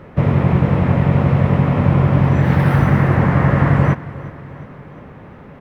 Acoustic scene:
street